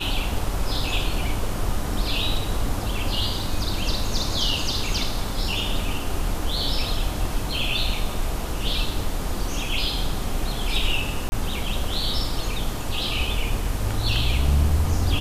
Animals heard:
Black-capped Chickadee, Ovenbird, Red-eyed Vireo